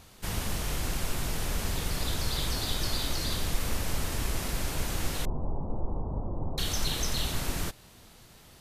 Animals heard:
Ovenbird